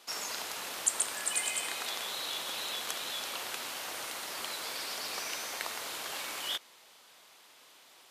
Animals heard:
Black-throated Blue Warbler, Unknown Mammal, Veery, Wood Thrush, Yellow-rumped Warbler